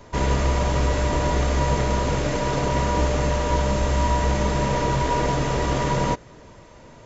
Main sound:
fan